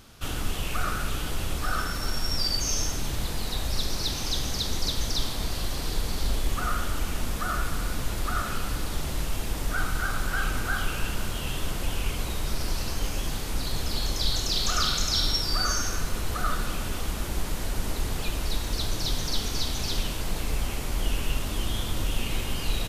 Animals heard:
American Crow, Black-throated Blue Warbler, Black-throated Green Warbler, Ovenbird, Scarlet Tanager